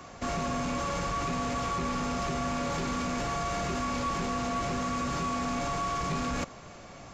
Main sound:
slide rail